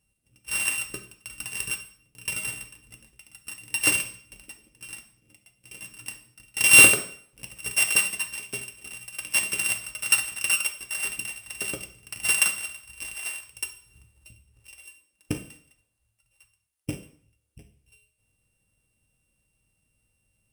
20180427 Iron chain
metal, metallic, Foley, rattling, rattle, chain, prison, onesoundperday2018, iron